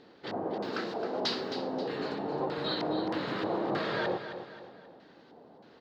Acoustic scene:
bus